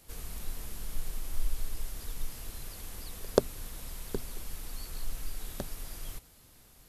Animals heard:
Eurasian Skylark